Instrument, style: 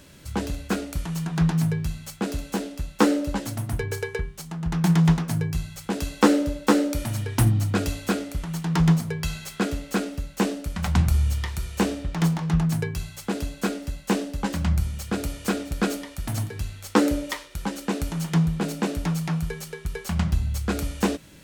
drum kit, latin